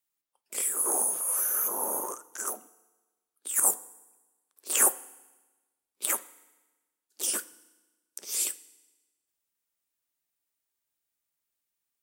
slurping (for animation/game)
These are just a few slurping sounds. I created them with the game in mind, so they are specific.
Pre-cleaned in Audacity and ready for editing.
game, eating, chew, slurp, eat, slurping